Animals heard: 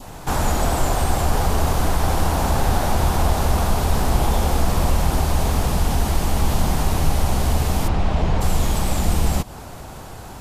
Blackburnian Warbler